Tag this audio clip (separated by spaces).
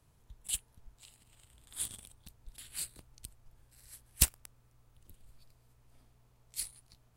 Click Light